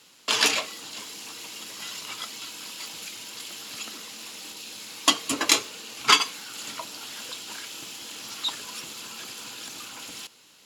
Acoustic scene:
kitchen